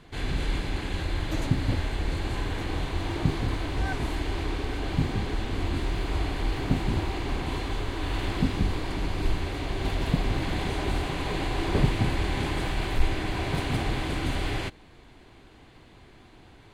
Looking out the window of a train going from Kiev to Donetsk. You can hear the wheels squeeking against the tracks. And a little bit of the typical klok-klok sound you can hear in trains. A radio plays in the background and doors bang shut. I was looking perpendicular to the train, so you can hear the stereo of sounds coming from left to right. This recording has way too much bass and is a bit distorted.